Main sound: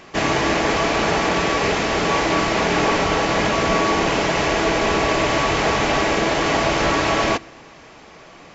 fan